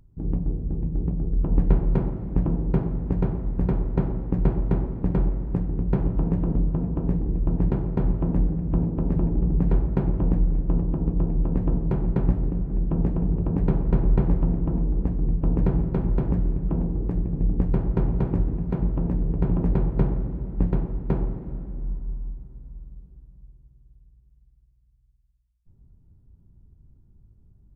Taiko Drums
A classic Taiko Drum Rhythm.
Clip, Drums, Sound, Taiko